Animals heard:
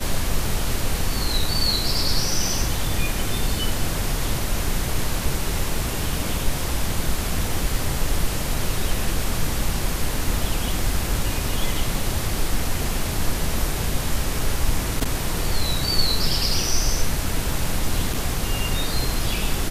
Black-throated Blue Warbler, Hermit Thrush, Red-eyed Vireo